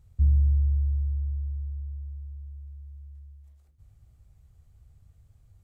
African Drum7
Single shot on african hand drum.
african, drum, handdrum, perc, percussion, skindrum